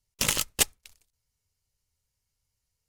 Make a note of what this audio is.
Scratching a piece of wood.